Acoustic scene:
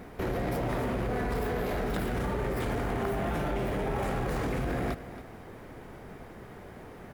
subway station